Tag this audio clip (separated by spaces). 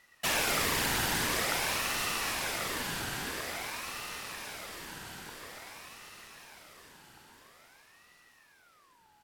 sci-fi drive soundscape sound-design rumble future machine Room fx electronic dark futuristic energy effect spaceship deep bridge background hover space impulsion emergency pad noise engine ambient ambience drone starship atmosphere